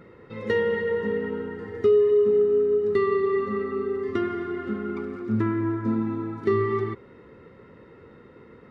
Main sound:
guitar